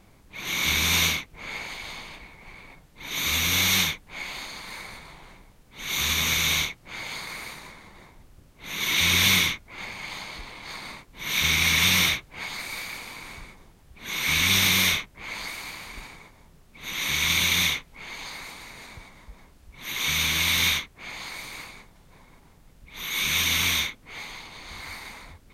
The breathing of a sleeping child. Recorded with a zoom h2n in X/Y stereo mode
breathing, child, field-recording, respiration, sleep